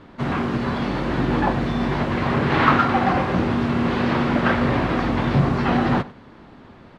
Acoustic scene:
elevator